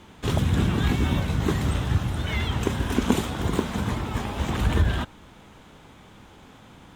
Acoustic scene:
park